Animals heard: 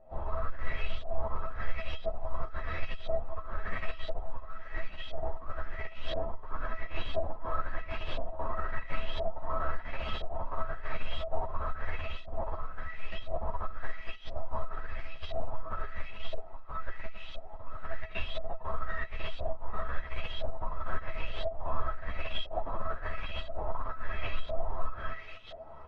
Blue Jay, Purple Finch, Yellow-rumped Warbler